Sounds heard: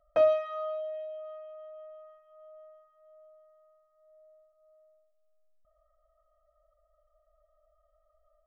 piano, keyboard (musical), musical instrument, music